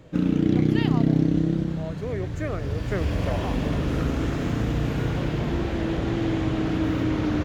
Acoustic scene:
street